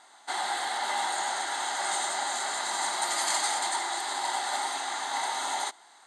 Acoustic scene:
subway